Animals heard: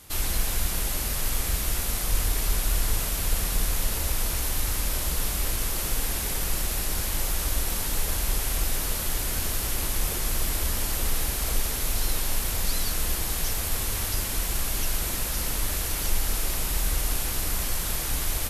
Hawaii Amakihi